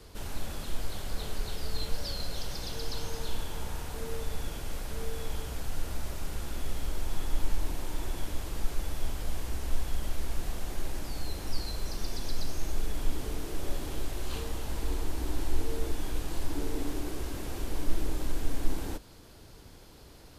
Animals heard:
Black-throated Blue Warbler, Blue Jay, Ovenbird